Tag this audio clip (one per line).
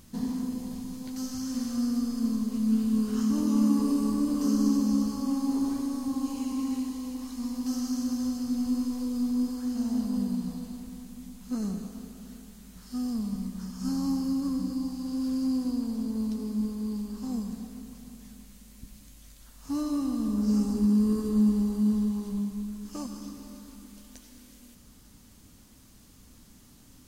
Sound-Effect
Soundscape
Still